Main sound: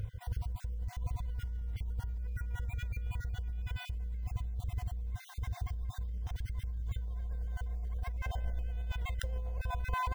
mosquito